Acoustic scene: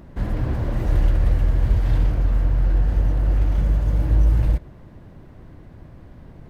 bus